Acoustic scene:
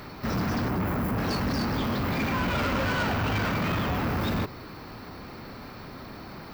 park